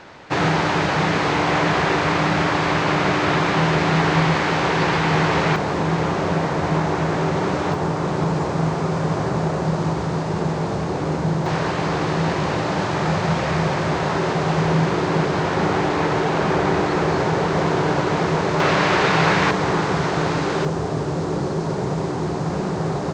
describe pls
ambience hydroelectric power station Donau Greifenstein
Ambience recording near the Greifenstein hydroelectric power station at the Donau river, Niederösterreich, Austria.
Recorded with a Fostex FR2-LE recorder and a Rode NT4 stereo mic.
field-recording, river, station, fostex, facility, power, austria, ambient, sterreich, rode, hydroelectric, atmos, atmosphere, nt4, fr2-le, donau, ambience, plant